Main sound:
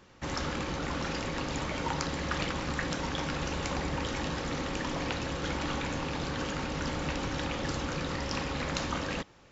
pump